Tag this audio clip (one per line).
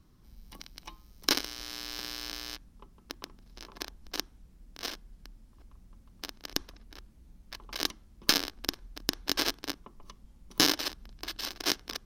press
door
push
static
intercom
button
walkie-talkie
click